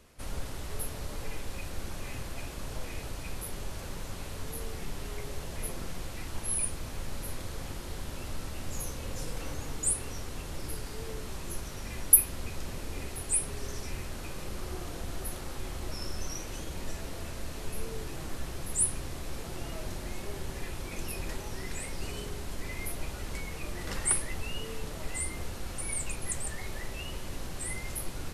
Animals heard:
Chestnut-capped Brushfinch, Yellow-backed Oriole